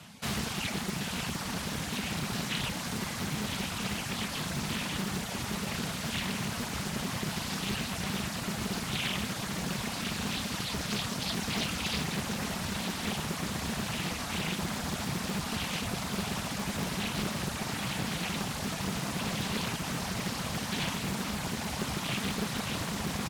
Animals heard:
Black-throated Green Warbler, Ovenbird, Red-eyed Vireo